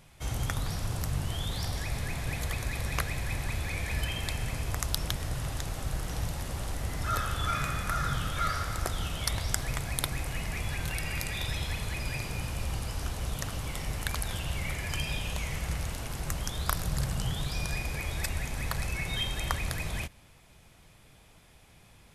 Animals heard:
American Crow, Northern Cardinal, Wood Thrush